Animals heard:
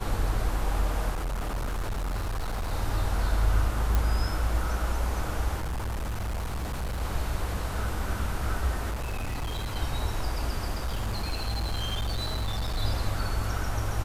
American Crow, Hermit Thrush, Ovenbird, Winter Wren